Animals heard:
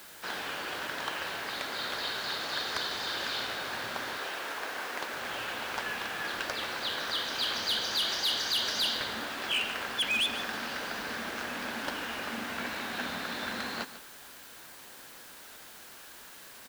Black-throated Blue Warbler, Ovenbird, Scarlet Tanager